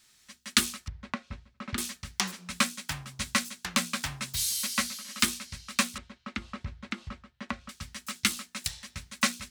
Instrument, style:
drum kit, neworleans